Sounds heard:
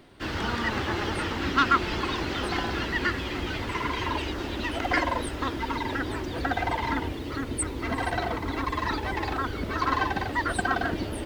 fowl, livestock and farm animals and working animals, animal